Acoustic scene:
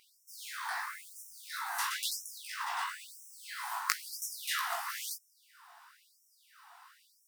elevator